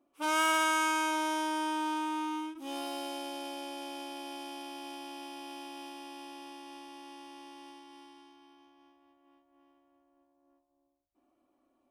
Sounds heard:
harmonica, musical instrument, music